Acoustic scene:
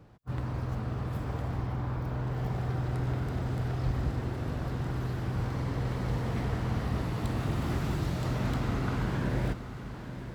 street